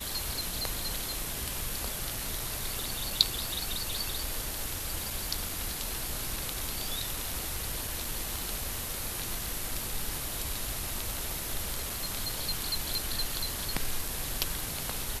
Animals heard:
Hawaii Amakihi